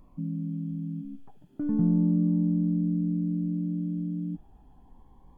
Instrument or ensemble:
electric guitar